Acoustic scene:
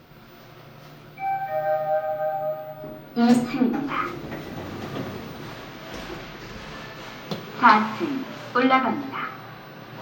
elevator